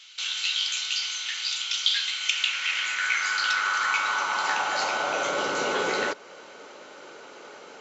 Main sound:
pump